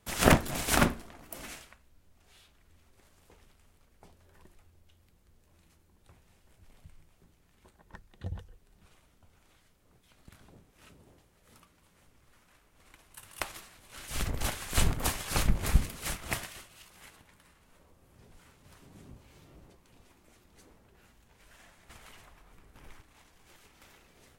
110818-001 paraguas aleteo
Opening and closing an umbrella simulating the sound of bird wings, or a winged flying animal if you like!
Recorded with a Zoom H4-N
Abriendo y cerrando un paraguas para simular el sonido de un ave batiendo las alas.
Grabado con una Zoom H4-N